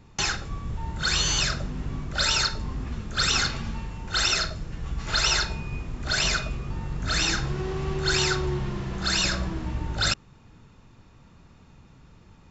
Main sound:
slide rail